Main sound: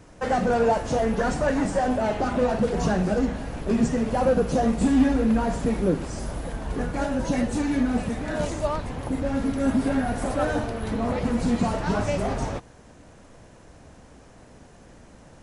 speech